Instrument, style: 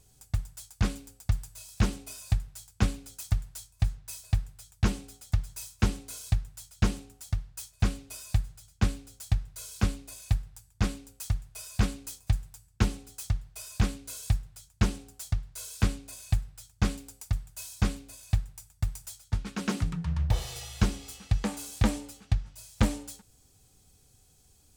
drum kit, dance